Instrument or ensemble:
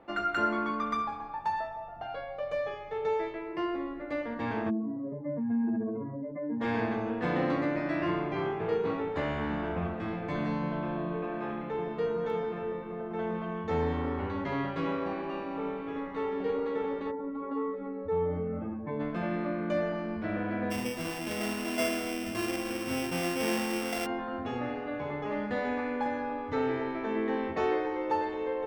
solo piano